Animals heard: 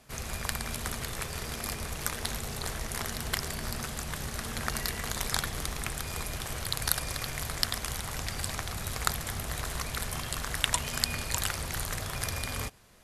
Blue Jay